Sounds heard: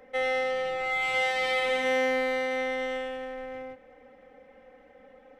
bowed string instrument, musical instrument, music